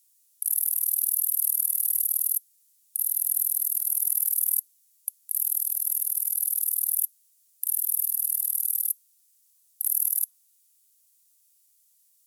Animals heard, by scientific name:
Tettigonia longispina